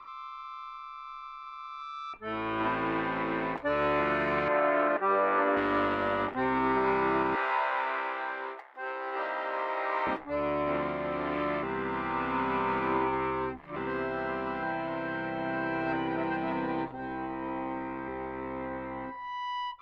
accordion melody 17
accordion studio recording
accordion, melody, recording